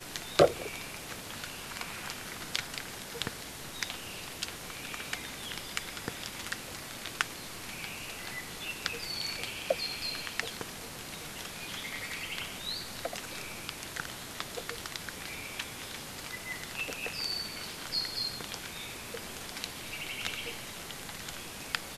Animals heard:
Apapane, Omao